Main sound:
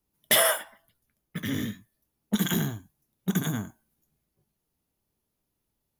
throat clearing